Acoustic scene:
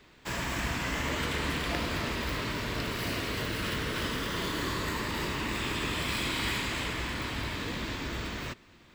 street